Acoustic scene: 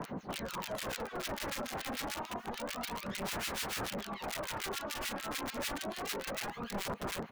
crowded indoor